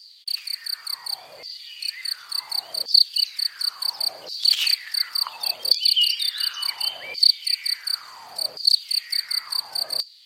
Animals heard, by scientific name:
Gryllus campestris